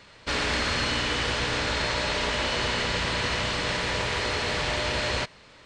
capemay engineroom
Engine room on the Cape May-Lewes Ferry heading south recorded with DS-40 and edited in Wavosaur.
bay, boat, cape-may-lewes-ferry, delaware, field-recording, new-jersey, ocean